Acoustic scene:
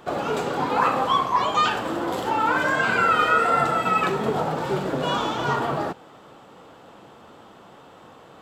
crowded indoor